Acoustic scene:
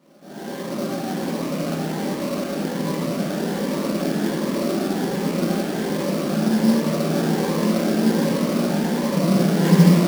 street